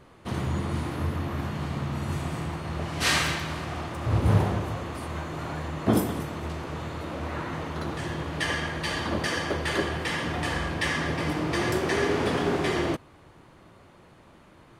Condo Construction
recorded on a Sony PCM D50